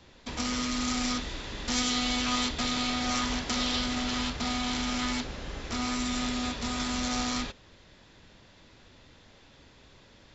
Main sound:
slide rail